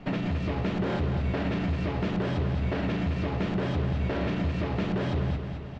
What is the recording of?
variation of "apox-A" with vst slicex (recontruct sample) and soundforge 7 for edition
beat, beats, break, breakbeat, breakbeats, breaks, drum, drumbeat, drum-loop, drumloop, drumloops, drums, loop, quantized, snare